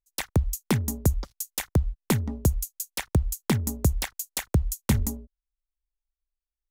Wheaky 2 - 86BPM
A wheaky drum loop perfect for modern zouk music. Made with FL Studio (86 BPM).